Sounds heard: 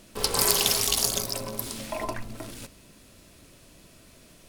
sink (filling or washing), domestic sounds and home sounds